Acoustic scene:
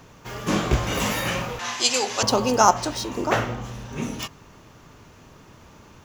restaurant